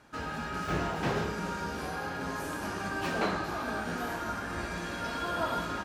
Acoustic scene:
cafe